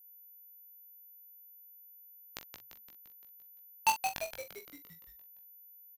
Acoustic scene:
residential area